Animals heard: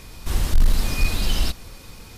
Common Yellowthroat, Hermit Thrush